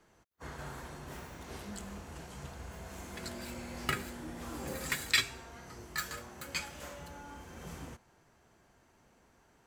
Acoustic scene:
restaurant